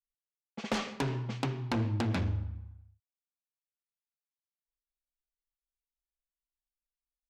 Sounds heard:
drum, percussion, musical instrument, music